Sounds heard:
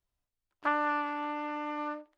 trumpet, brass instrument, musical instrument, music